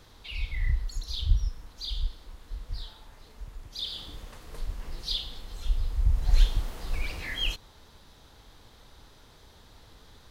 BRIDS MJH 01
ambient, birds, forest, garden, nature